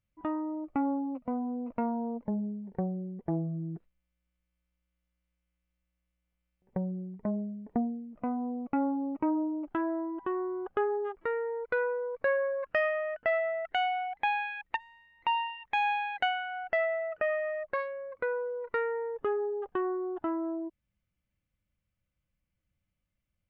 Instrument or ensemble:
electric guitar